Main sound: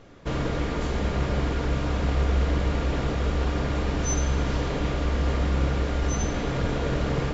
fan